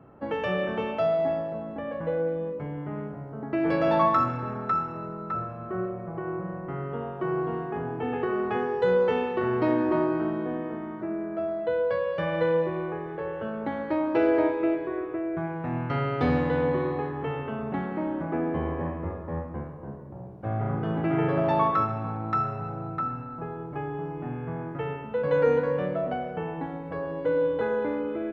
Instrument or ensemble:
solo piano